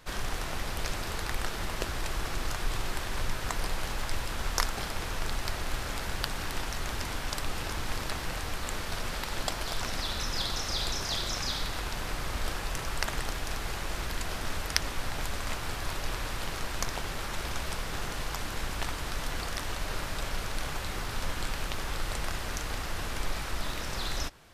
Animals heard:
Ovenbird